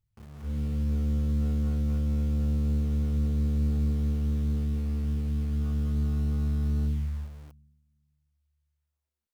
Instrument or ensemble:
contrabass